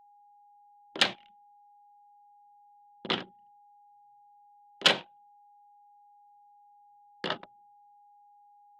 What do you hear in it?
Julian's Door - turn doorknob without latch
Turning my doorknob without engaging the latch